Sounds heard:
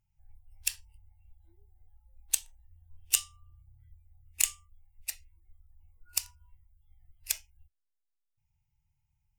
fire